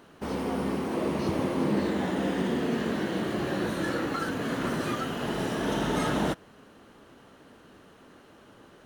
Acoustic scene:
street